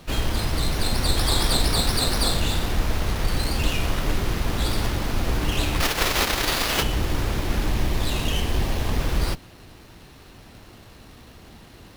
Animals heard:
Ovenbird, Red-eyed Vireo